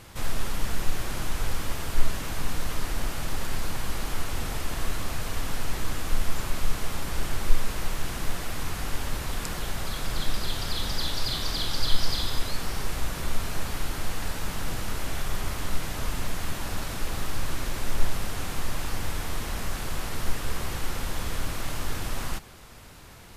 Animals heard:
Black-throated Green Warbler, Ovenbird